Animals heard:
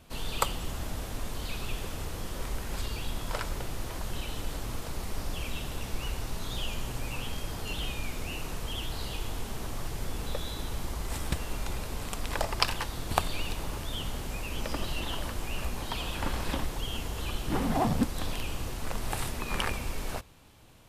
Red-eyed Vireo, Scarlet Tanager